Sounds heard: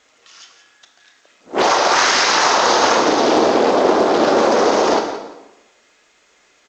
wind